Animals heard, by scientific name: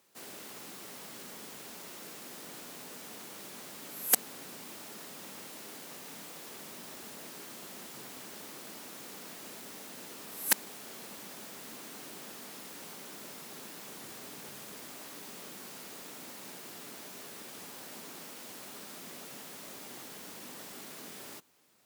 Poecilimon pseudornatus